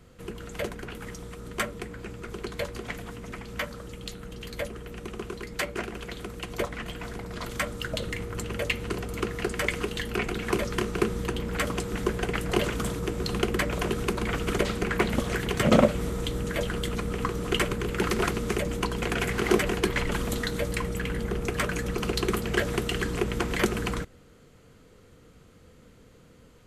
Soundscape-udkast2 Klaver
A soundscape of a quiet room with the coffeemaker going, a train passing, some practising piano next door and someone putting on an opera record at the end
piano, soundscape, passing, clock, time, train